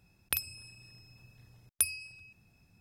Finger Cymbals one-shot..
recorded with an AKG Perception 220.